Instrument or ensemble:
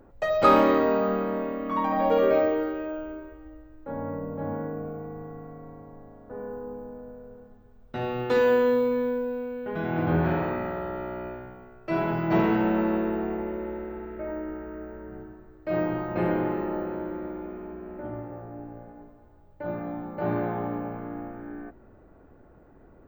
solo piano